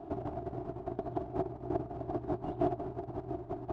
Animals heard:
Red-eyed Vireo